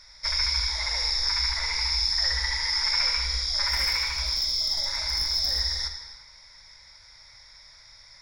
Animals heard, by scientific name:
Boana albopunctata, Boana lundii, Physalaemus cuvieri